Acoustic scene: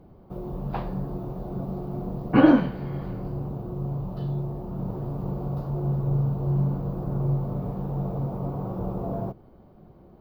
elevator